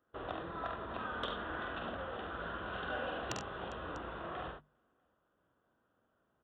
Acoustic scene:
residential area